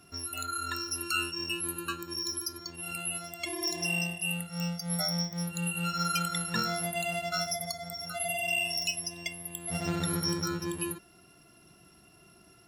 Timex Seq
A rich, complex rhythmic sequence including various synthetic plucked sounds. Sample generated using a Clavia Nord Modular and then processed with software.
Pluck, Pattern